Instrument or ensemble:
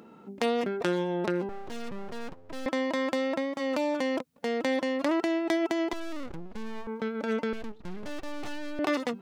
acoustic guitar